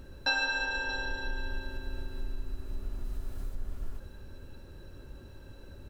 Toy records#01-C3-03
Complete Toy Piano samples. File name gives info: Toy records#02(<-number for filing)-C3(<-place on notes)-01(<-velocity 1-3...sometimes 4).
instrument, instruments, sample, studio, toy, toypiano, toys